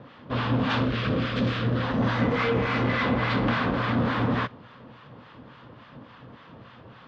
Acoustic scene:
subway station